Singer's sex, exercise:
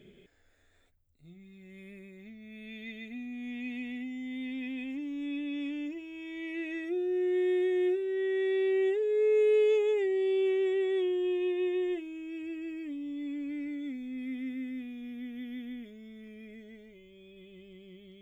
male, scales